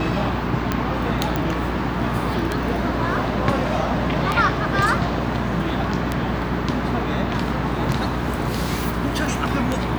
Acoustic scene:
residential area